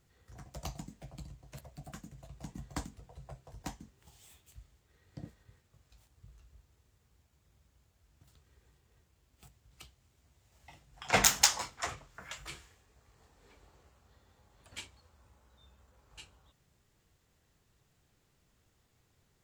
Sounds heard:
keyboard typing, window open close